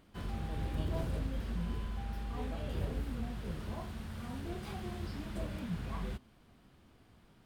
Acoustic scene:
bus